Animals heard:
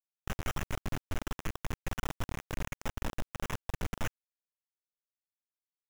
Red-eyed Vireo